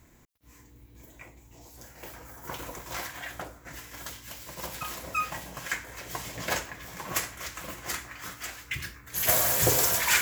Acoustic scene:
kitchen